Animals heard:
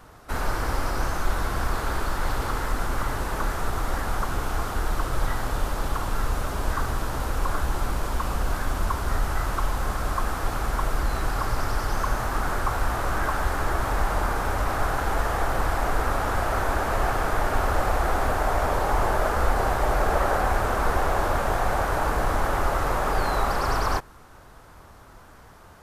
Black-throated Blue Warbler